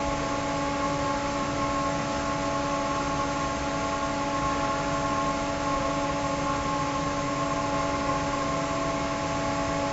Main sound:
fan